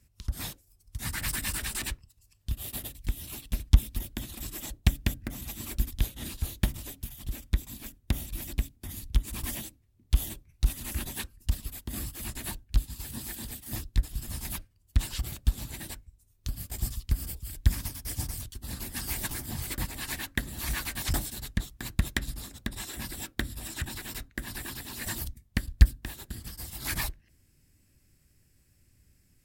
Pencil on paper scribbling.
Recorded with H5 Zoom with NTG-3 mic.